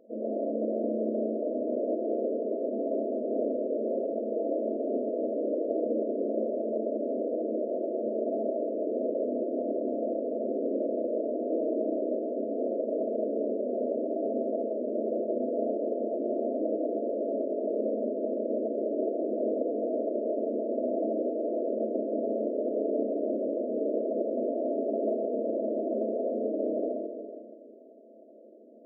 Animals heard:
Cabanis's Wren